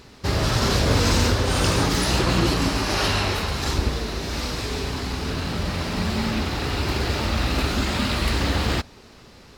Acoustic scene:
street